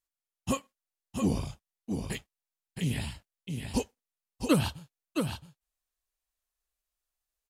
Man Jumping Noises
A man who likes to jump from one cliff to another. Sometimes he falls.
man, voice, rpg, jumping, exhausted, human, male